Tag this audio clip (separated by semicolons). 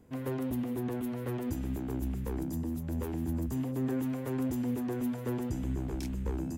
ambience; upbeat; synth; thriller; electro; ambient; electronic; sci-fi; backing-track; dark; drama; spooky; atmosphere; background-music; creepy; music; chilling; haunted; horror; funky